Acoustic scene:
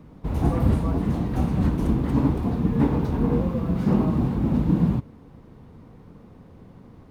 subway